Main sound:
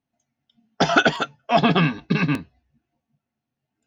throat clearing